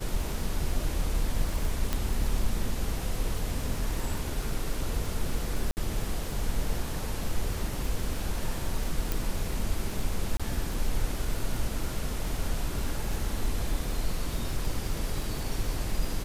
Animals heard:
Winter Wren